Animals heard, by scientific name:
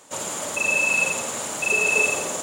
Oecanthus pellucens